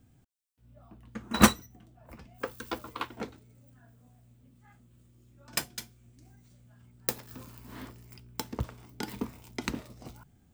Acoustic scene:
kitchen